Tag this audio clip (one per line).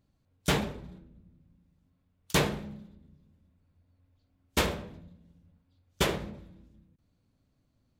impact
owi
metal
metallic
hit
stick
clang
strike